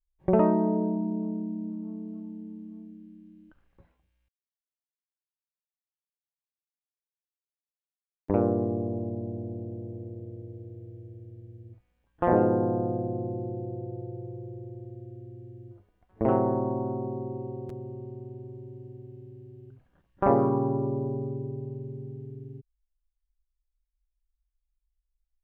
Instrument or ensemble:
electric guitar